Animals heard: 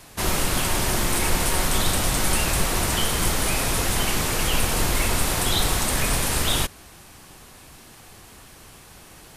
Black-headed Grosbeak